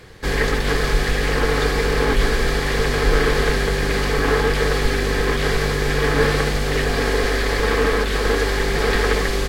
Refrigerator from inside
Redorded inside an old, small and empty refrigerator. A boiling, gurgling, or knocking sound can be heard.
berlin, buzz, cold, drone, empty, field-recording, fridge, german, germany, gurgling, hum, inside, machine, noise, old, refrigerator, small